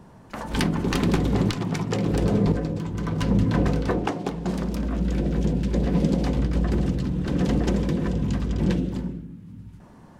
Sounds For Earthquakes - Wood and Deep Plastic
I'm shaking my floor-tom. Recorded with Edirol R-1 & Sennheiser ME66.
shaking, movement, wood, waggle, shaked, deep, suspense, plastic, collapsing, noise, rumble, rattle, stirred, collapse, moving, falling, tom, earth, rattling, earthquake, stutter